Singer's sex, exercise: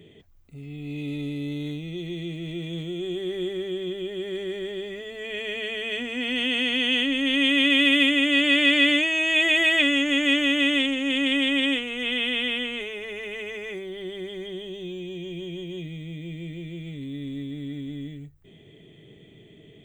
male, scales